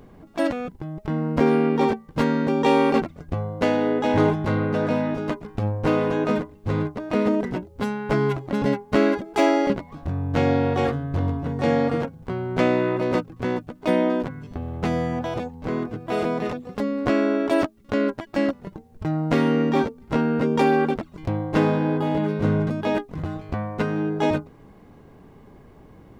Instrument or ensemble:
acoustic guitar